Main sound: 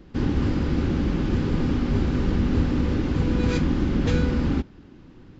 slide rail